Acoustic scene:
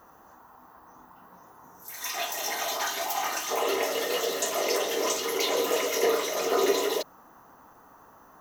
restroom